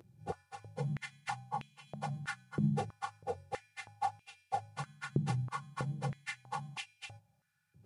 Muster Loop 2
120bpm. Created with Reason 7